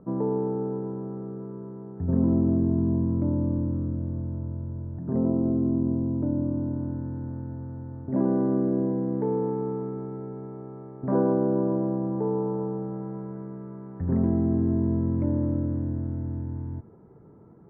Lofi Downtempo Keyboard / Rhodes Loop Created with Korg M3
80 BPM
Key of C Major
Portland, Oregon
May 2020
loop, keyboard, dark, chill, korg, lofi, rhodes, digital, downtempo, 80BPM, piano, keys